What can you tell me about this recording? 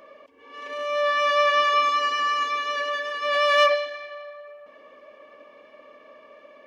Single note swell harmonic
This is a harmonic on the fiddle getting louder
acoustic, harmonic, note, riser, single, swell, violin